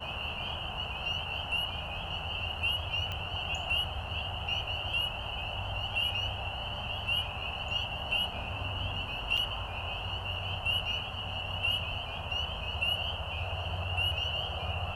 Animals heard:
Northern Cardinal